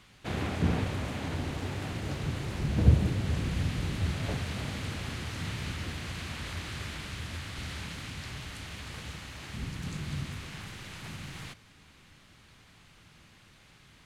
Several thunders with light rain.